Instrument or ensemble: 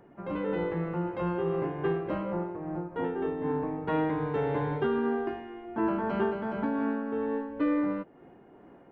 solo piano